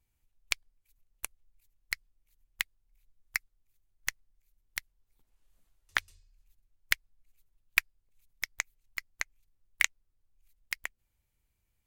snap fingers
Snapping of fingers. Recorded with Motu 896 and Studio Projects B-1. In the Anchoic chamber of the HKU.
anechoic, field-recording